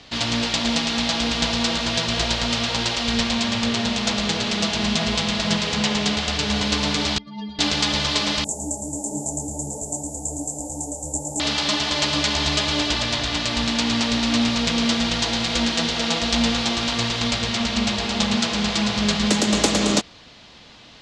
hope u like it did it on ableton live its mint and played the tune on keyboard :D